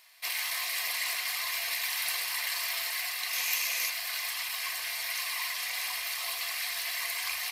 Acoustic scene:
restroom